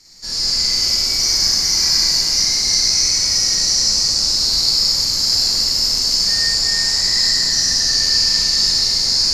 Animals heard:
Black-faced Antthrush, Hauxwell's Thrush, unidentified bird